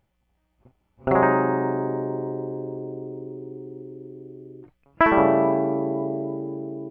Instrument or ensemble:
electric guitar